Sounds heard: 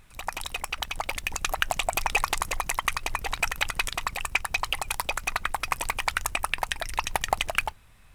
liquid